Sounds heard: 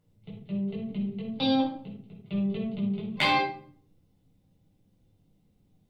electric guitar, guitar, plucked string instrument, musical instrument, music